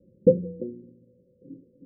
Noise on the guitar track just before recording.
I copied this noise before cut it on the track.
Stack: Stratocaster with Seymour Duncan humbucker sensor -> M-Audio FastTrack Ultra 8R -> Digital recorder.
Mono